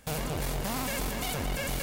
FLoWerS 130bpm Oddity Loop 016
Another somewhat mangled loop made in ts404. Only minor editing in Audacity (ie. normalize, remove noise, compress).
electro, resonance, experimental, loop